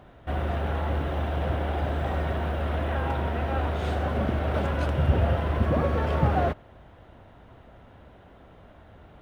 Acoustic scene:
street